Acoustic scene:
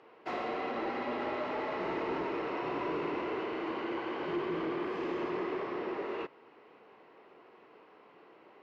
subway station